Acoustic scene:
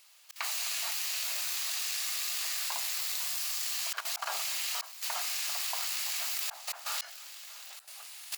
kitchen